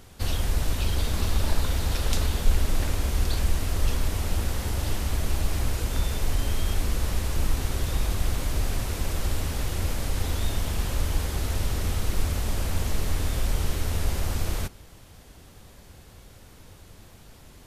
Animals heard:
Black-capped Chickadee, Yellow-bellied Flycatcher